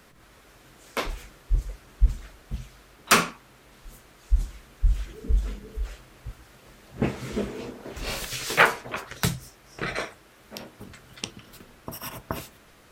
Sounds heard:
footsteps, light switch